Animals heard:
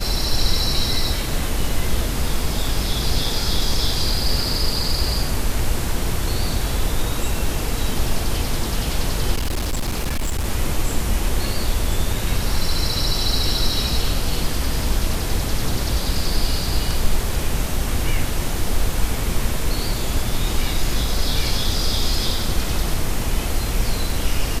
Black-throated Blue Warbler, Chipping Sparrow, Eastern Wood pewee, Ovenbird, Pine Warbler, Red-breasted Nuthatch